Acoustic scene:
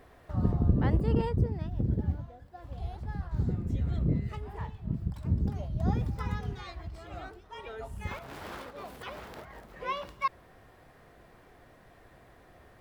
park